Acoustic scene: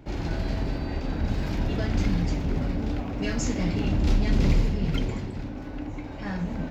bus